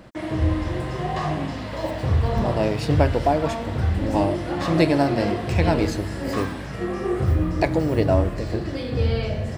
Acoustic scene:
cafe